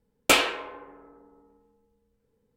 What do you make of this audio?
a metal tray is struck with a metal ruler. recorded with a condenser mic. cropped and normalized in ReZound. grouped into resonant (RES), less resonant (lesRES), and least resonant (leaRES).